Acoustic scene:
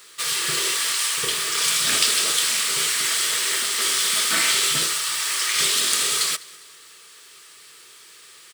restroom